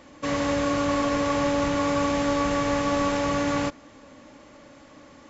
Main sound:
fan